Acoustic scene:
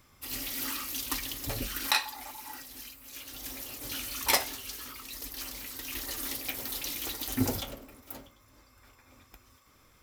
kitchen